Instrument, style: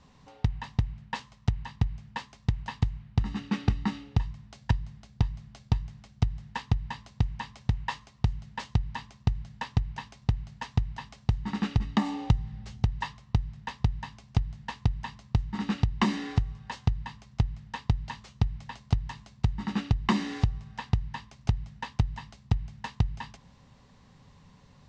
drum kit, latin